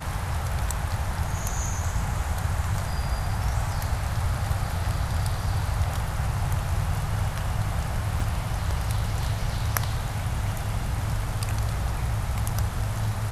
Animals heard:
Blue-winged Warbler, Brown-headed Cowbird